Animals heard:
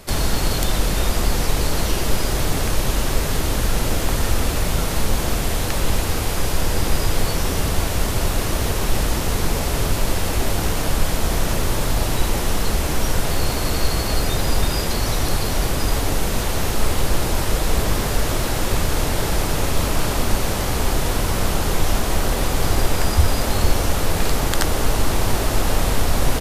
Black-throated Green Warbler, Winter Wren